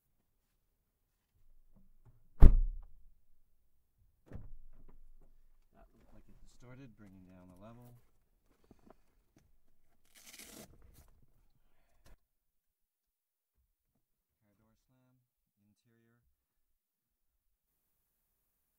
Please note to engage END FIRE in decode (the mic was pointed for on Z axis and not compensated for during record). Interior backseat POV. honda civic 2006. alternating opening and shutting doors and windows.